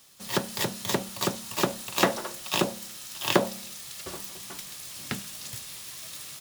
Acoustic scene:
kitchen